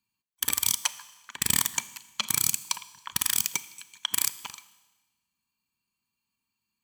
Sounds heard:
clock, mechanisms